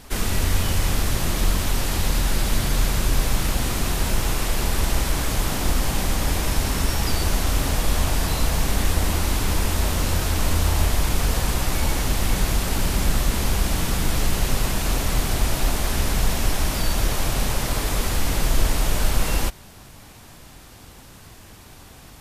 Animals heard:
American Robin, Black-throated Green Warbler